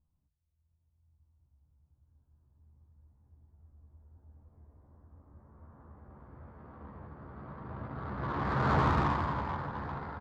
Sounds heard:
car passing by, car, motor vehicle (road), vehicle